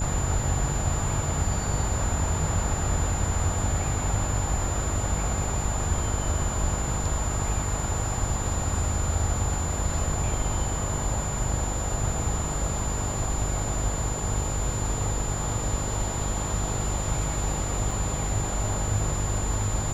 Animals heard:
Red-winged Blackbird